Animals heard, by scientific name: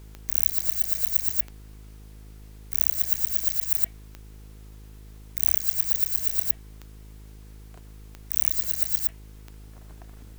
Parnassiana fusca